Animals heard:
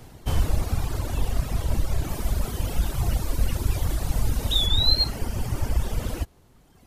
Eastern Wood pewee